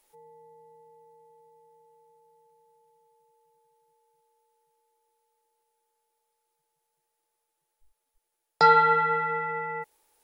singing bowl
A recording of a singin-bowl using a DIY piezzo mic.
bell, piezzo-mic